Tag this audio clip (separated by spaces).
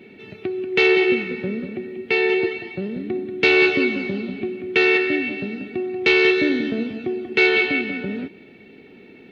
electric-guitar riff processed-guitar guitar